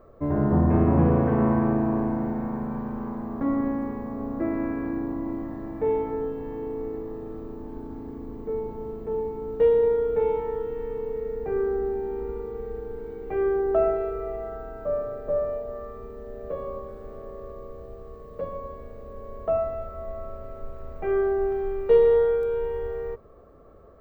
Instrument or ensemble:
solo piano